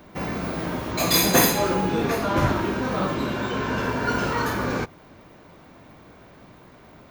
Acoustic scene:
cafe